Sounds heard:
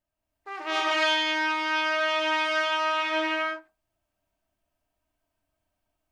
trumpet, brass instrument, musical instrument, music